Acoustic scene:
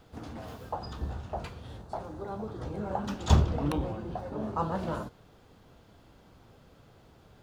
crowded indoor